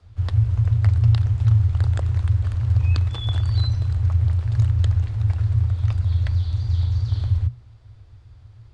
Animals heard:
Hermit Thrush, Ovenbird